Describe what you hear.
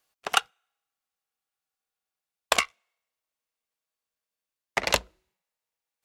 phone pickup hangup
recorded with Sony PCM-D50, Tascam DAP1 DAT with AT835 stereo mic, or Zoom H2